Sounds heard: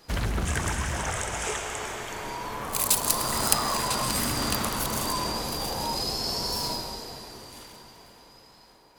wind